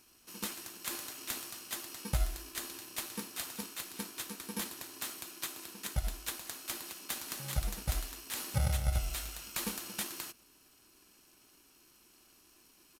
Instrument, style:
drum kit, jazz